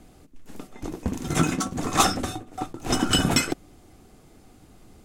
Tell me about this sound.
additional items in cardboard box
box, gestures